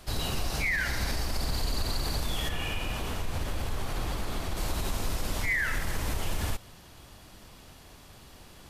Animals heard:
Black-throated Blue Warbler, Pine Warbler, Scarlet Tanager, Veery, Wood Thrush